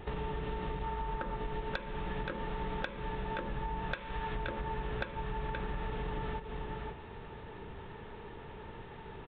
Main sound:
valve